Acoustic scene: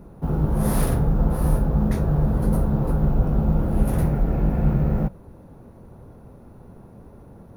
elevator